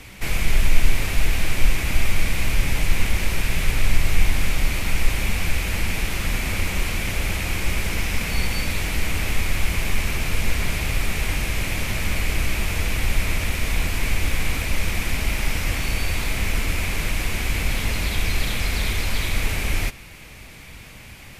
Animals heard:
Black-throated Green Warbler, Ovenbird